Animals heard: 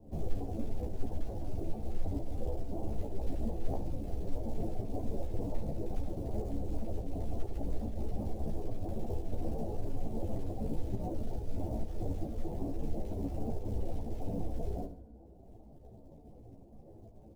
Black-capped Chickadee, Ovenbird, Red-eyed Vireo